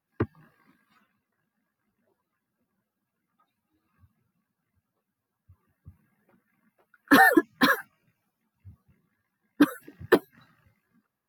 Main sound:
cough